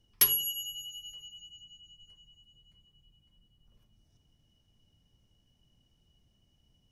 toaster oven ding
Single alarm ding from a toaster oven.